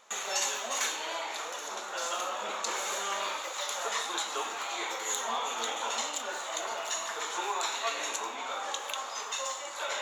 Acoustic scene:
restaurant